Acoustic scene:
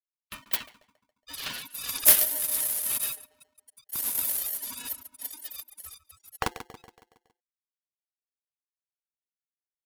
restroom